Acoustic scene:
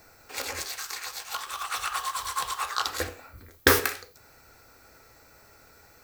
restroom